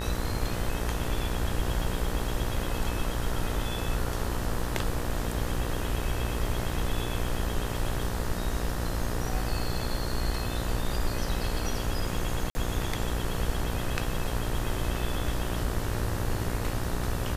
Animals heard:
American Crow, Eastern Wood pewee, Red-breasted Nuthatch, White-breasted Nuthatch, Winter Wren